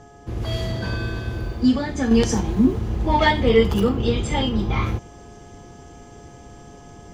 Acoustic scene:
bus